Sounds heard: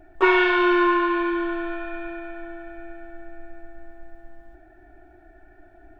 gong, percussion, musical instrument, music